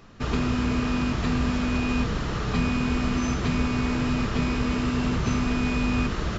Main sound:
slide rail